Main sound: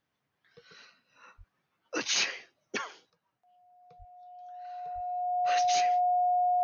sneeze